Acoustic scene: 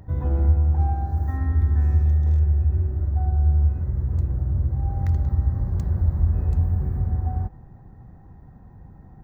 car